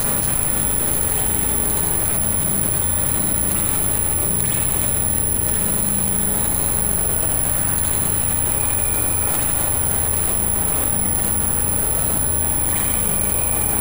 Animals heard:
Eastern Wood-Pewee, Tufted Titmouse